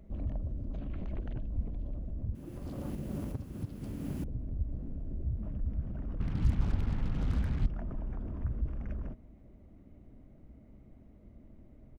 Ambience MonstersBelly 00
A dark and creepy ambience loop sound to be used in horror games. Useful for being trapped inside a giant evil monster, or having a nightmare.
ambience, epic, fantasy, fear, frightening, frightful, game, gamedev, gamedeveloping, games, gaming, horror, indiedev, indiegamedev, rpg, scary, sfx, terrifying, video-game, videogames